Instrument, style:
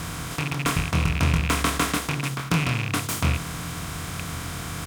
drum kit, hiphop